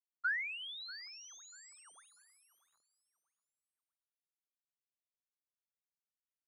0Hz to 22500kHz in 5 seconds
Sine wave sweep from 0 Hertz to 22.5 kilohertz generated in Audacity.